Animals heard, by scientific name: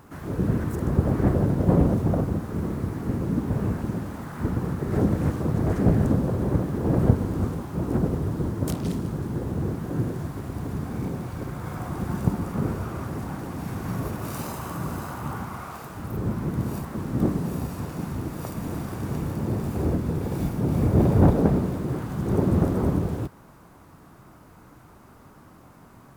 Chorthippus yersini